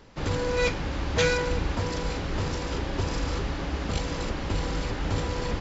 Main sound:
slide rail